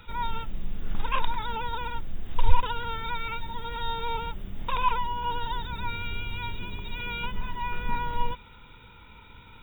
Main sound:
mosquito